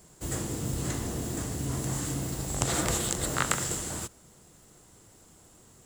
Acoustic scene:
elevator